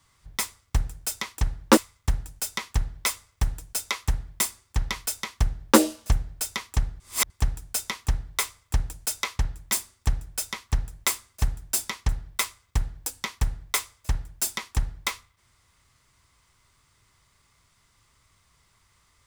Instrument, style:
drum kit, latin